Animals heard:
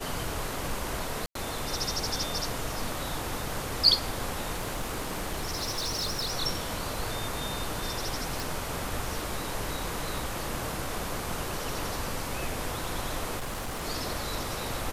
Dusky Flycatcher, MacGillivray's Warbler, Mountain Chickadee